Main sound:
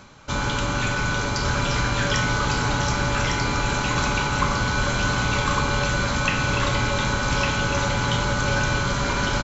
pump